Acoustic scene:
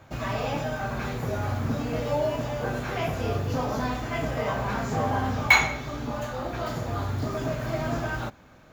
cafe